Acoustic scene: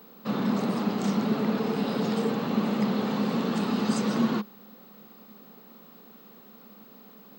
street